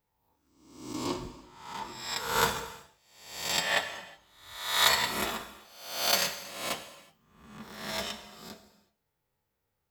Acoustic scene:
kitchen